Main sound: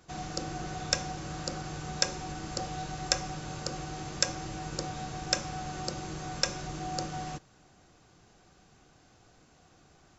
valve